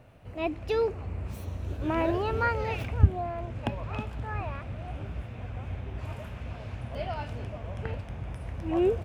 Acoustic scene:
residential area